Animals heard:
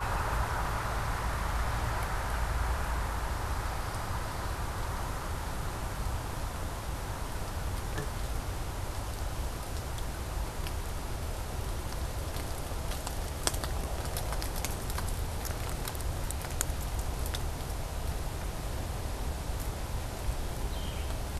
Blue Jay, unidentified bird